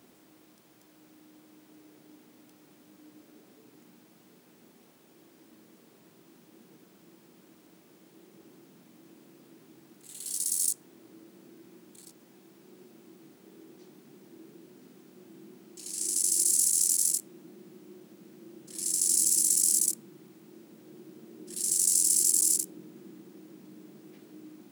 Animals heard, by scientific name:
Chorthippus eisentrauti